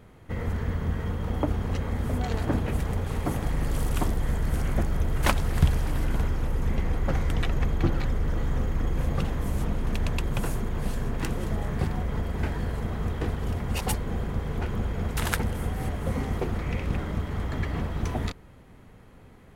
fishing boat idling or moving slowly and fishermen talking to each other casting nets India
fishing, or, India, voices, slowly, idling, boat, moving